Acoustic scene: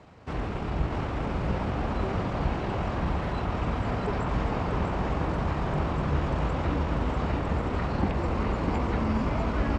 residential area